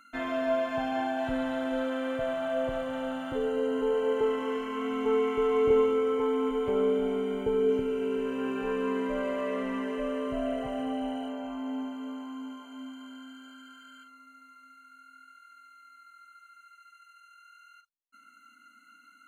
Electric Dream Ambient
A dreamlike ambient electronic track. Digital and hypnotic sounding.